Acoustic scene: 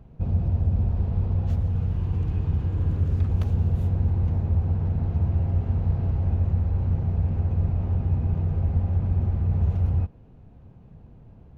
car